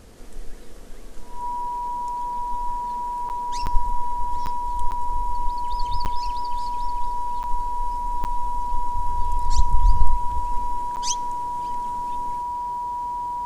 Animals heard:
Hawaii Amakihi